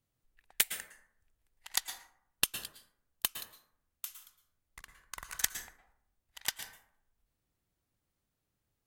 gun handling
High-quality recording of handling two handguns.
clip, gun, weapon, pistol, clicks, cock, handgun, metal, reload